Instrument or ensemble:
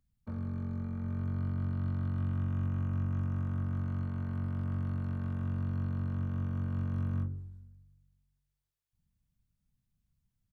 contrabass